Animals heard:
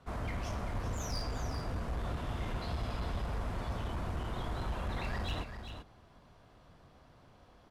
Gray Catbird, Red-winged Blackbird